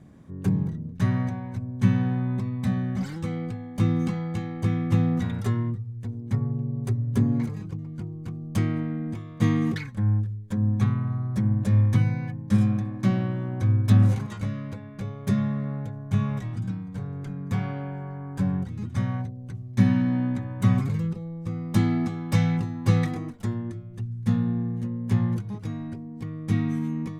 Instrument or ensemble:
acoustic guitar